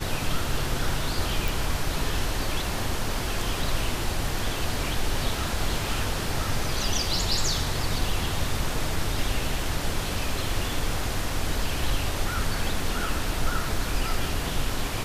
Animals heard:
American Crow, Chestnut-sided Warbler, Red-eyed Vireo